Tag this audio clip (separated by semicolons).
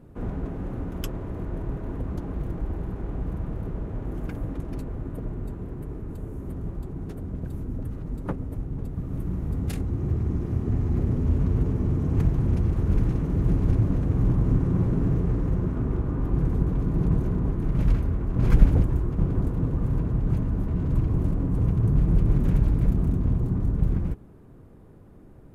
inside; bumpy; interior; nasty; rigid; crappy; sound; accelerating; car; binaural